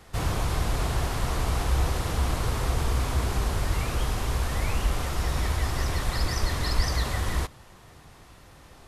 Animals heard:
Common Yellowthroat, Northern Cardinal